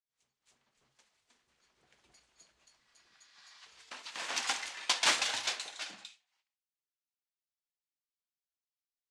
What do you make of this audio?
Short earthquake with crash
earth-quake, earthquake, glass, jordb, quake, rumble, shake, vning, window